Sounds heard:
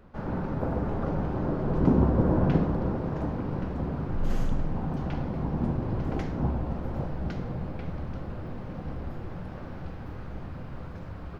thunder, thunderstorm